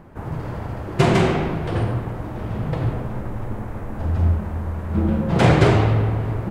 under Leningradskiy bridge4
The roar of a bridge, when the cars drive over the bridge. Left river-side.
Recorded 2012-09-29 04:15 pm.
2012, Omsk, Russia, atmo, atmosphere, bridge, cars, noise, roar, rumble